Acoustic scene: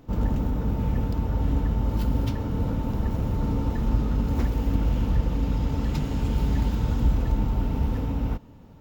bus